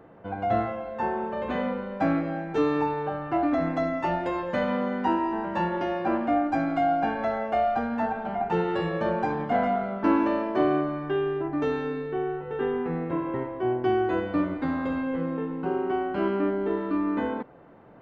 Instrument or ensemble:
solo piano